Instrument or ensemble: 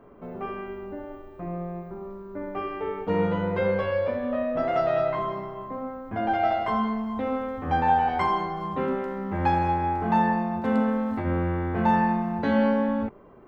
solo piano